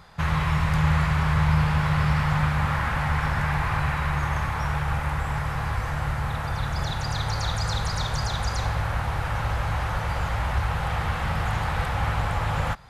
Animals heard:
Common Yellowthroat, Ovenbird